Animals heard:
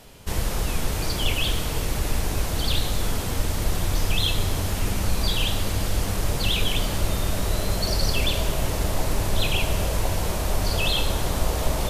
Eastern Wood pewee, Red-eyed Vireo